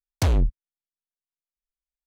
Distorted kick created with F.L. Studio. Blood Overdrive, Parametric EQ, Stereo enhancer, and EQUO effects were used.
drum, synth, trance, distorted, hardcore, bass, beat, hard, drumloop, progression, kickdrum, kick, melody, distortion, techno